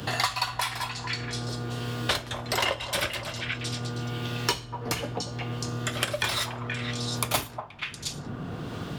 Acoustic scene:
kitchen